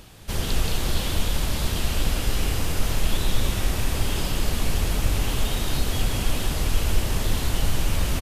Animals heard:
Red-eyed Vireo